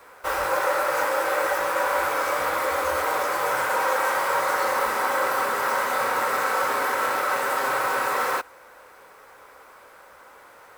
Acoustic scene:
restroom